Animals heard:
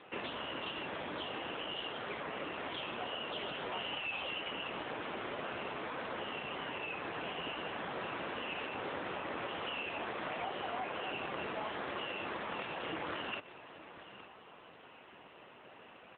Kikuyu White-eye